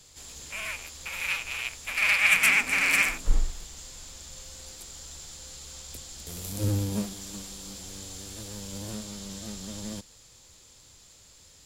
blue mud-dauber wasp
These mud daubers are plentiful around here. This one is building a nest in the garage. I'm sure it'll be packed with spider meals very soon.
Sphecidae, buzzing, wasp, building, Mud-dauber, working, Crabronidae, dirt-dauber, insect, nest